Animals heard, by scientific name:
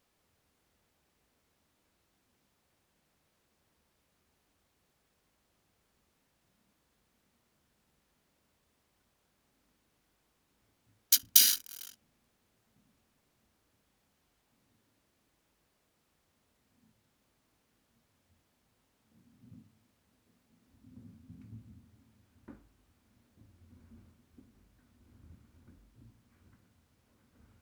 Arcyptera tornosi